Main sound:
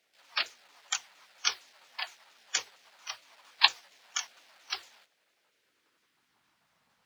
valve